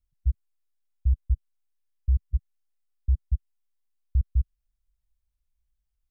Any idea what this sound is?
Firstly, I decided to generate a click track. I kept only two clicks, and I changed the pitch of each one (deep for both, and one a bit deeper than the other). I also eased the high-pitched and highlighted the low-pitched.
I deleted a little silence moment which was between the clicks, in order to have a rhythm similar to heartbeat.
Finally, periodically, I repeatedly duplicated this clicks.